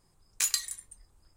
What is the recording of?
A glass being hit and shattering. High pitched, single hit and break. Small glass.